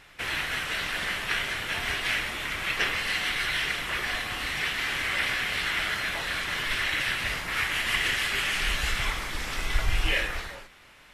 some factory sounds210810
21.08.2010: about 12.15. calm sounds from some factory on Spichrzowa street in the center of Poznan. the sound recorded out of the open window.
center, clicks, factory, field-recording, poland, poznan, street, swoosh